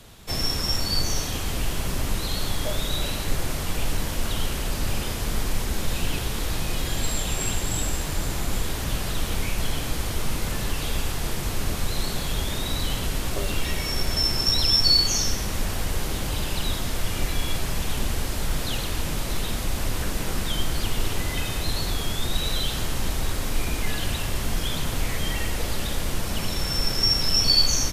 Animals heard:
Black-throated Green Warbler, Blue-headed Vireo, Cedar Waxwing, Eastern Wood pewee, Wood Thrush